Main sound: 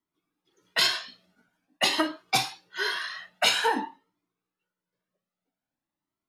cough